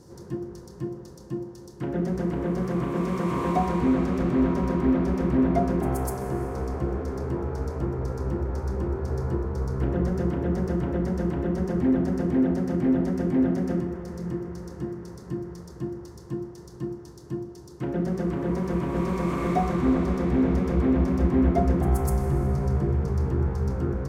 Orchestral Suspense Loop 3
Free!
120 BPM loop. Suspenseful and dramatic.